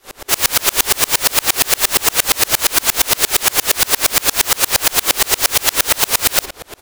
5 minutes of pink noise
testing-purpose, pink, tone, noise